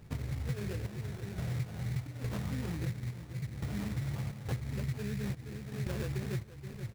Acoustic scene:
cafe